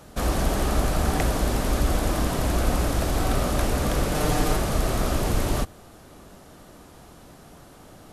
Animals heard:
Canada Goose